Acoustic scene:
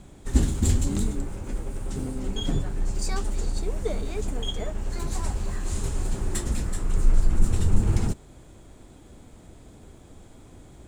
bus